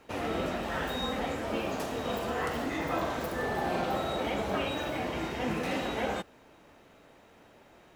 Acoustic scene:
subway station